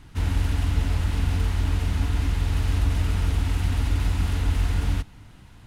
boat inside
Sound of engine on a boat.
boat, engine, motor